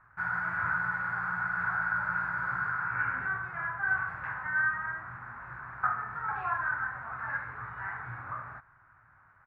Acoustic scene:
cafe